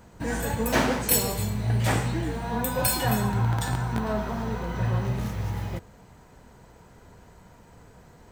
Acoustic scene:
restaurant